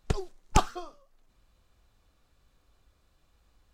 Two punches with reaction sounds recorded in studio